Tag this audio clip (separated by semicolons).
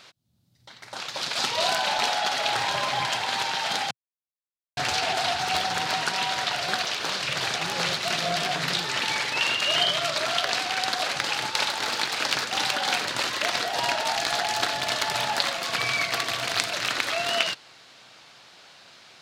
applause; audience; cheering